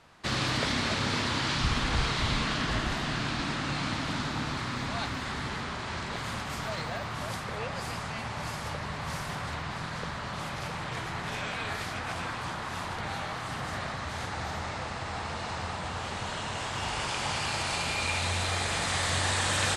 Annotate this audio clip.
Standing alongside the road, Saturday night, 6/27 on our stop before heading out to Washington DC in the morning to protest against everything possible. The carpet had piss stains and dead bugs and cobwebs were everywhere. $40 bucks well spent.